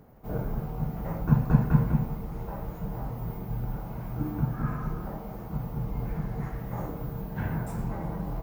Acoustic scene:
elevator